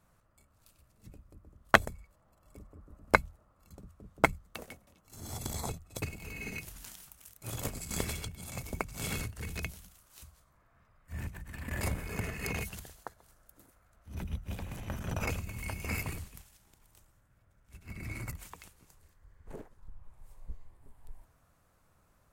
Brics grinding together